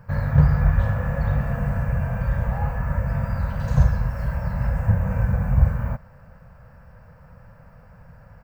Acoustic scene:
residential area